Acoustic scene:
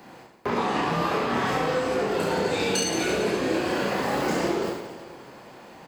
restaurant